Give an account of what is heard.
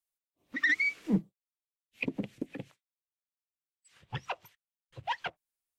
Wiping Window
glass, squeeky, window, windshield, wiping, wiping-window